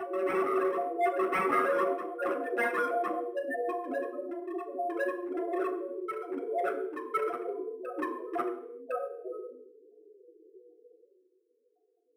antique metal votive holder1(2-1 mixdown)
An earlier sound of me hitting an antique votive holder
was modified(see tagline). When I re-processed the sound
I stretched the sample out and gave it more re-verb while
also lowering the pitch.
banging, hit, bang, metallic, muted-cymbals, cowbells